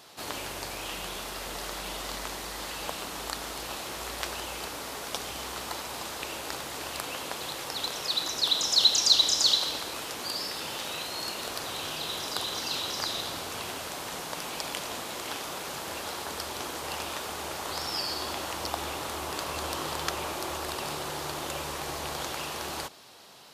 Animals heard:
Eastern Wood pewee, Ovenbird, Red-eyed Vireo